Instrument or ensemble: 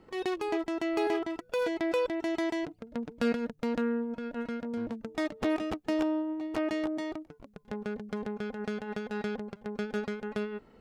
acoustic guitar